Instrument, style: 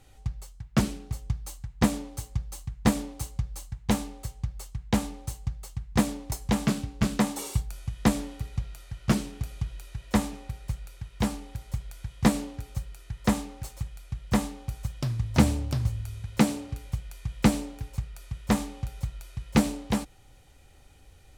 drum kit, rock